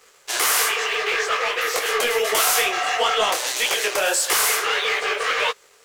Dust to Dust Rap Example
I have all the rights to this track, the vocal is my best bud Treva and he's cool with you doing whatever you like with this clip, i uploaded it purely as an example of arcade rap.
clip, free, rap, hip-hop, hats, urban, download, club, kick, bass, arcade, compression, limiters, ride, perc, vocal, grit, fruity-loops, massive, drums, synth, snare, 2013